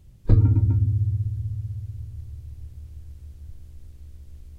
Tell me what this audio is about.
"Plucking" a Kitchen Aid wire whisk/whipper attachment with my finger. Recorded with a contact mic taped to the base.
bass, contact, finger, pluck, vibrate, whisk, wire